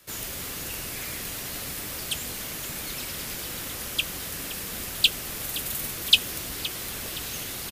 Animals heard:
Scarlet-chested Sunbird